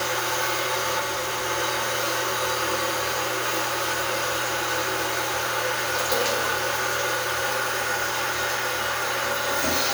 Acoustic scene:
restroom